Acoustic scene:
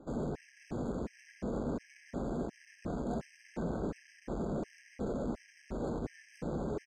subway